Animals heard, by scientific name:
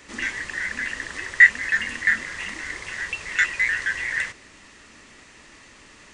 Boana bischoffi, Leptodactylus latrans, Sphaenorhynchus surdus